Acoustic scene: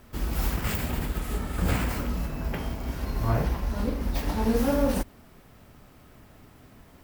elevator